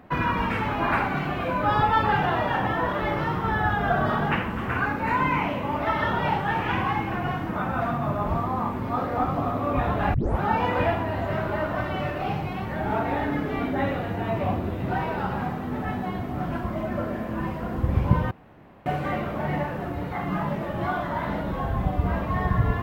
Japanese drinking game
A drinking game from a bar in American Village in Okinowa.
Freelance Android developer and indie game dev.
ambiance, ambient, field-recording, japan, street